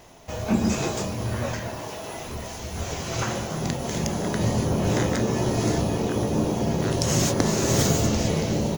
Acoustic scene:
elevator